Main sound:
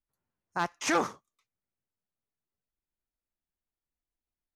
sneeze